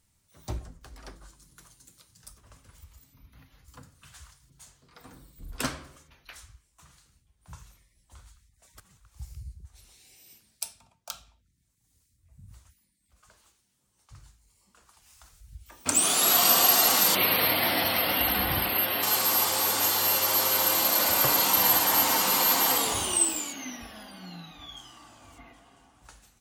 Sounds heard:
door open close, footsteps, keyboard typing, light switch, vacuum cleaner